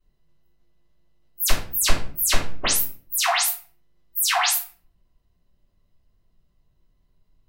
A goofy sound, like a lightweight puny laser being fired, good for games or cartoons. generated while playing around with the sweep knob of an old function generator.